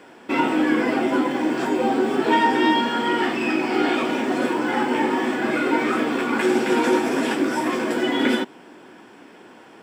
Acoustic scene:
park